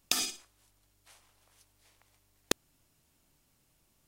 The dungeon drum set. Medieval Breaks
dungeons, idm, dragon, medieval, breaks, amen, medievally, breakcore, breakbeat, rough